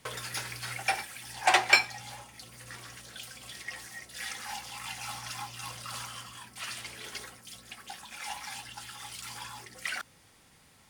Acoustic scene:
kitchen